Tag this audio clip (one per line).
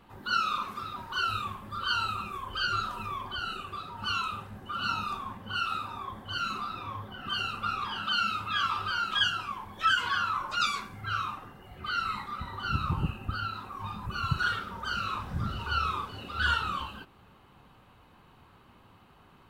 beach
birds
ocean
sea
seaside